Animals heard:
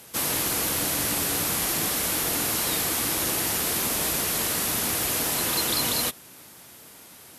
Hawaii Amakihi